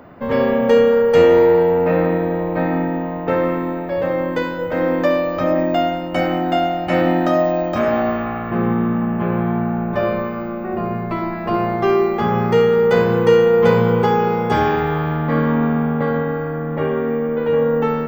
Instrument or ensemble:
solo piano